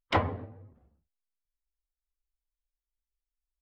Metal Hit Cartoon
Cartoon-like sound of an impact with a metal object.
bang, boing, cartoon, clang, hit, impact, metal, metallic